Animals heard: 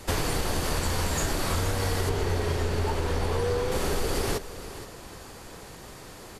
Andean Motmot